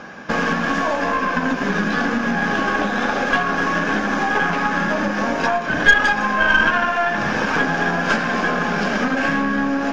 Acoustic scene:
cafe